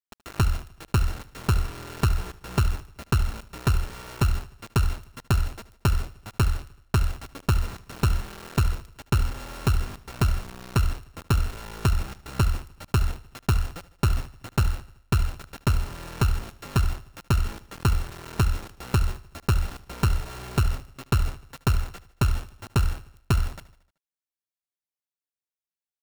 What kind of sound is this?
KickingLoop 110bpm
Output from an analog box circuit I threw together to experiment with layering different components to get a satisfying kick drum sound. To complete the picture, it has not only a bass line (which alternates between a staccato and legato style) but also some tick-tocky kind of metallic rhythm thingie. All of these sounds and their control are the result of running the Analog Box circuit. I suppose this could be used as the core of a more useful musical piece, if you can figure out how to follow what the bass is doing. :-) I did cut it such that it could loop (using Cool Edit Pro), and you could pretty easily re-cut it elsewhere, but it's not as long as you might prefer.
kick, synthetic